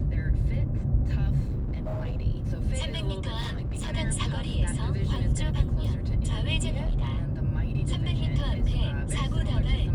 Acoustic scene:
car